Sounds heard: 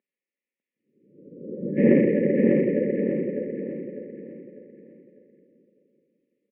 thunder, thunderstorm